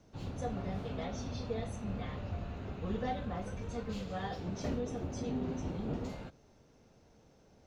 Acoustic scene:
bus